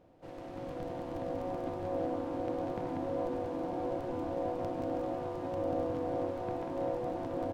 Filtered humming of my computer (whiff vinyl).